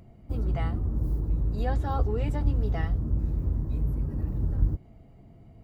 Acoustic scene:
car